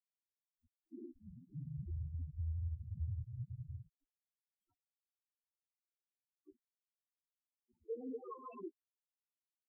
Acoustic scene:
elevator